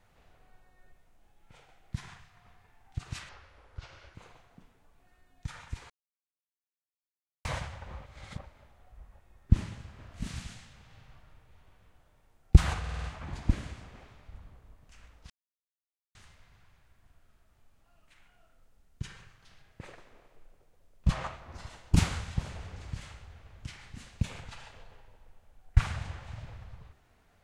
Rifles and Cannons, Farther Off
Recorded at a US Civil War re-enactment, Oregon, USA, 2012. Black powder rifles, cannons, almost a full battle. Lots of range. Recorded about a football length from the action with a Tascam DR-08.